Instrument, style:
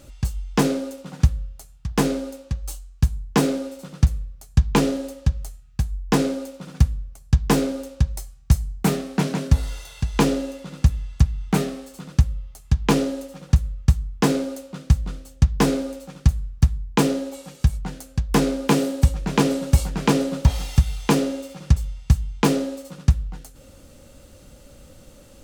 drum kit, rock